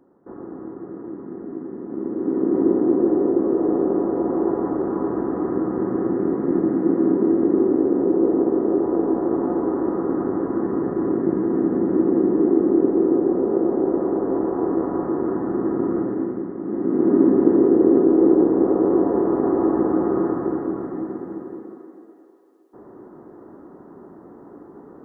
made with vst instruments
ambient, background, bridge, dark, deep, drive, effect, electronic, emergency, engine, futuristic, fx, hover, machine, noise, pad, Room, rumble, sci-fi, sound-design, space, spaceship, starship